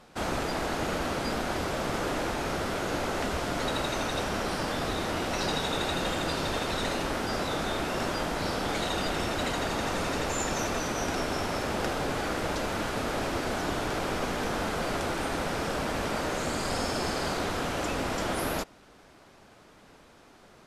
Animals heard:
Hoffmann's Woodpecker, Olivaceous Woodcreeper, Rufous-tailed Hummingbird